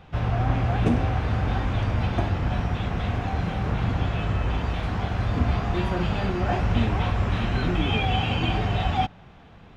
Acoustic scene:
residential area